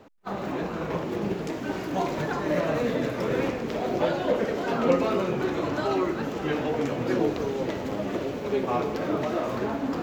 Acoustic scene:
crowded indoor